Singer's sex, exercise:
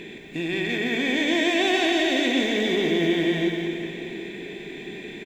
male, scales